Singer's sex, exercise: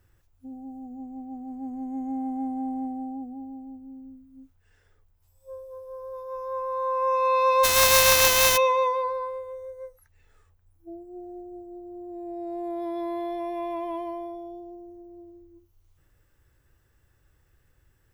male, long tones